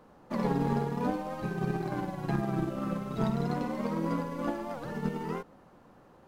vhs artifacts
This sample was created by layering short, improvised passages on a Yamaha PSR-275 into a Boss DD-20 in Sound On Sound mode. Loop was played into a Boss ME-30 on harmonizer and pitch shifter settings, processed in real time, then faded out. Audio was further processed in Goldwave (compression, added hiss, vibrato, etc.) to give it a more believeable "old VHS tape" sound. I cut it to only include the most convincing segment of audio. (It's not perfect, but it's only an emulation!)